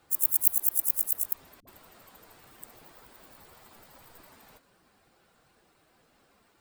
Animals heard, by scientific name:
Chorthippus binotatus